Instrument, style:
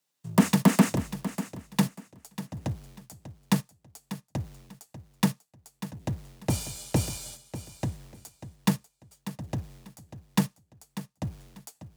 drum kit, hiphop